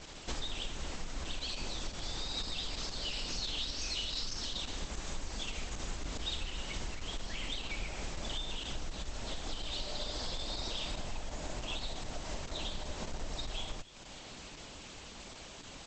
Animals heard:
Black-and-white Warbler, Common Yellowthroat, Eastern Wood pewee, Ovenbird, Pine Warbler, Red-eyed Vireo, Scarlet Tanager